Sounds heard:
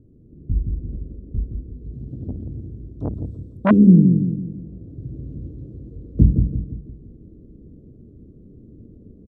footsteps, wardrobe drawer open close